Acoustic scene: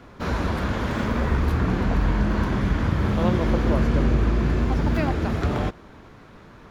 street